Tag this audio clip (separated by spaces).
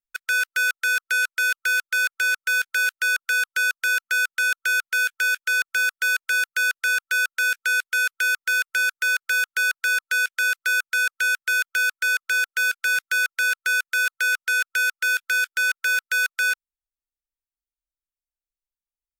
alarm digital error fuel glitch plane problem